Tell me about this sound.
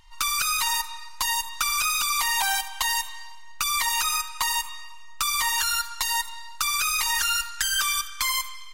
Pluck Lead 150BPM Bm
A Pluck lead ideal for Future Bass.
Pluck, Bass, Future, Lead